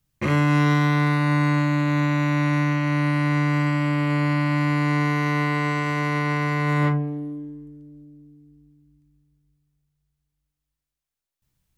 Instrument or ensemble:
cello